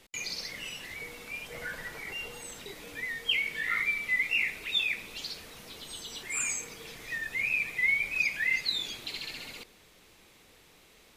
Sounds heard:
bird, wild animals, animal